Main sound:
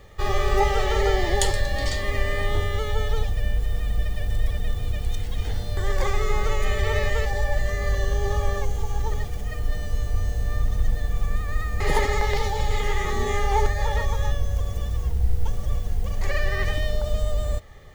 mosquito